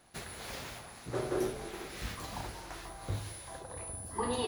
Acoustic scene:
elevator